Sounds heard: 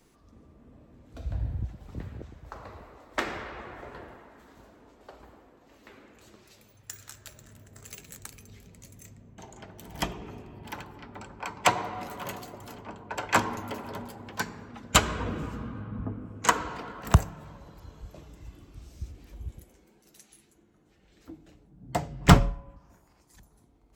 door open close, footsteps, keychain